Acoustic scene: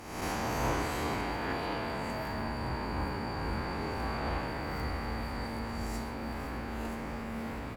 subway station